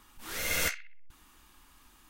Space Drill
fast drill sound with space feel
click, game, button, gui, flourish, bleep, event, short, fi, sfx, sci, blip